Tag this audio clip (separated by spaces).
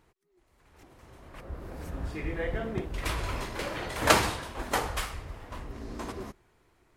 polyclinic limassol siren